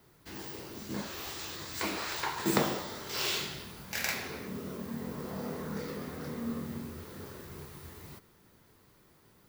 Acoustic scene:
elevator